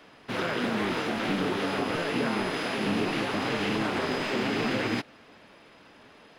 shortwave layered
this sample started a 6 tracks recorded from various places across the shortwave bands. each was adjusted for level prior to mixing in Audacity. A small amount of bass-boost is applied as well as some compression. one channel has been offset in time about 1 second. Icom IC706, Zoom H4.
radio, shortwave